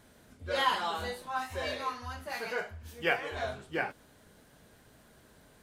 monday night crazy
Ambience at my house before a big family dinner